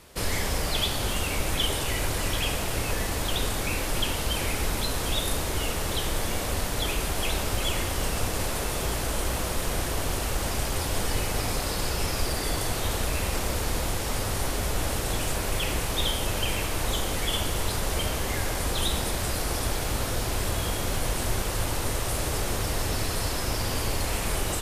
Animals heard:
Black-headed Grosbeak, Orange-crowned Warbler